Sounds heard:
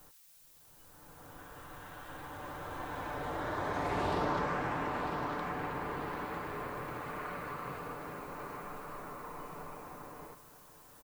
motor vehicle (road), vehicle